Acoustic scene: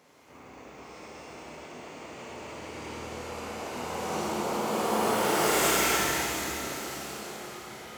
street